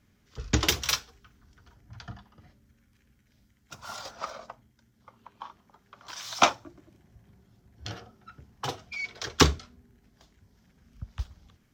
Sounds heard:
wardrobe drawer open close